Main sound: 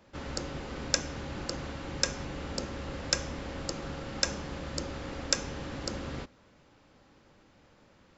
valve